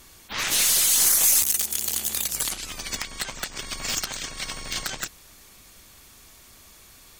Sci-Fi - Effects - Interference, servo, filtered
fuse, charging, engine, space, interface, soundscape, spaceship, power, circuits, buzz, buzzing, scifi, swoosh, whoosh